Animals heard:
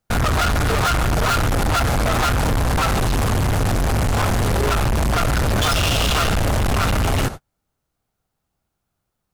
Canada Goose, Northern Flicker, Red-winged Blackbird